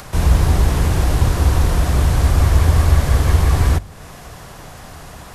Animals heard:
unidentified bird